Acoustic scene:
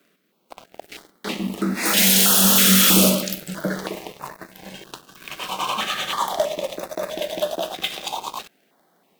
restroom